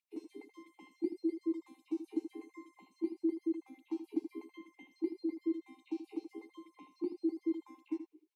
Made on a Waldorf Q rack
120bpm, beep, synthesizer